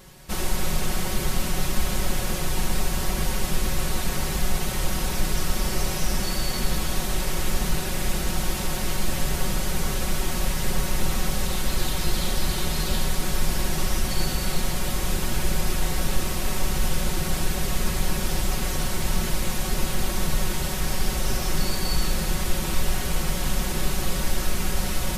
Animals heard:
Black-throated Green Warbler, Ovenbird